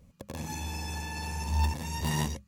DSGNRise-int techno02short ASD lib-zoom-piezzo-stephan
techno, distorted, riser, electro, buzz